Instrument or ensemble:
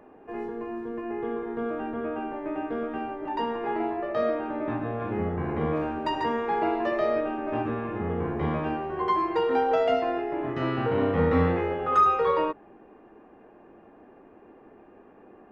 solo piano